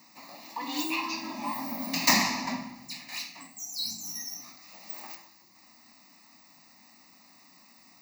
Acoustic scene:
elevator